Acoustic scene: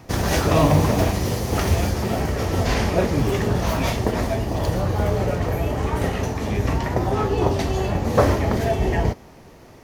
crowded indoor